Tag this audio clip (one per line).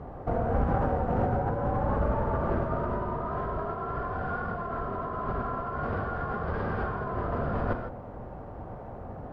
weather
field-recording
whistle
wind
interior